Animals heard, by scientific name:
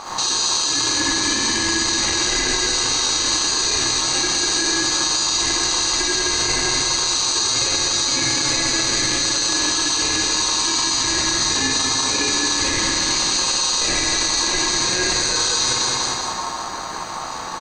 Physalaemus cuvieri